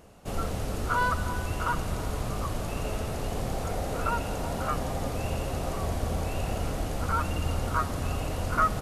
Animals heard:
Canada Goose